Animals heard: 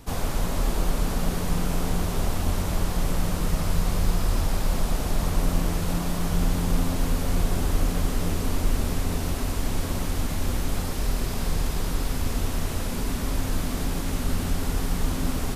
Dark-eyed Junco